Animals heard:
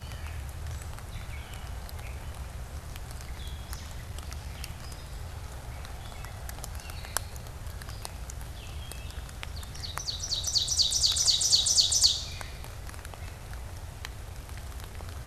Gray Catbird, Ovenbird